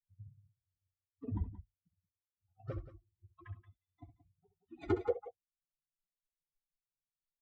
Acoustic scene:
kitchen